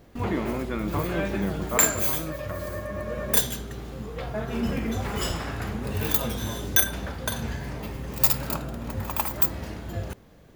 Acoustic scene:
restaurant